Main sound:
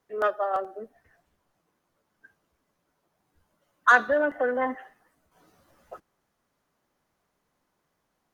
sigh